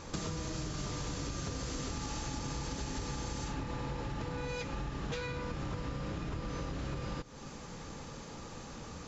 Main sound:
slide rail